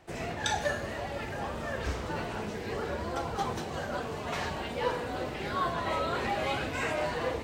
Busy Dinner in the Street Conversation sounds in Lisbon Portugal
Recorded this from my 2nd floor balcony in Lisbon, Portugal. It closely overlooked a small street in which restaurants had set up outside dining. Many people were out this evening, eating, talking and laughing.
Dinner, night, conversation, Lisbon, nighttime, balcony, outside, laughing, plates, Portugal, talking, busy, street, silverware